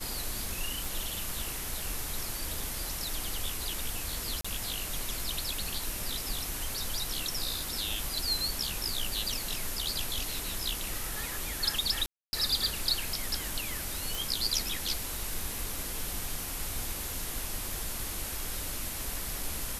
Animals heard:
Erckel's Francolin, Eurasian Skylark